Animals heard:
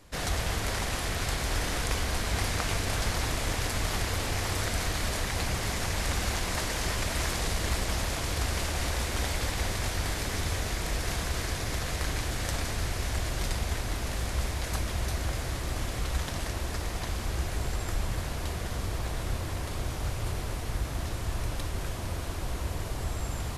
unidentified bird